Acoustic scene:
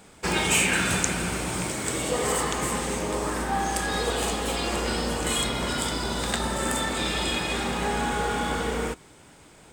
subway station